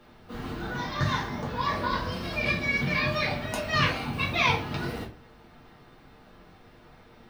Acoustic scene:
residential area